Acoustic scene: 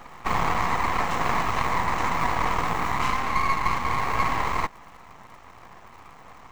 park